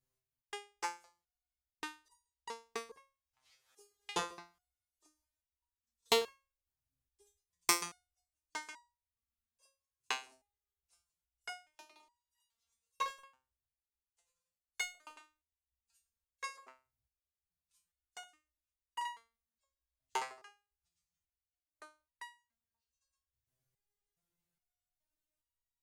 Coffee Cup On Table Bounce Lid Drop Rattle
preamp, studio-recording, Cup, Lid, UA, Coffee, On